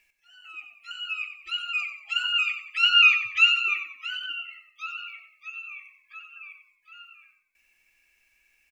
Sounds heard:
bird, wild animals, animal